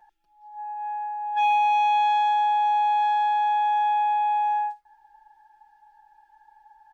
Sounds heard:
wind instrument and woodwind instrument, musical instrument, music